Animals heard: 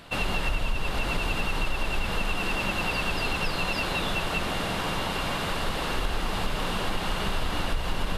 Cabanis's Ground-Sparrow